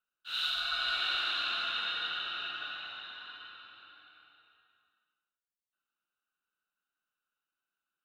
Ghost Scream
creepy, ghost